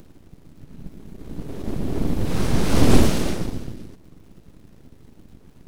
meteor fly-by 1
Microphone Used: Tascam DR07-MKII
DAW Used: Audacity & Reaper
Objects Used: Used breathing gently into microphone alongside a few whistles with the rustle of tin foil, paper and cling film and brown noise. Pitch slide was added alongside an envelope to create the fly-over effect.
flyby, meteor, Fly-by, woosh, fire, falling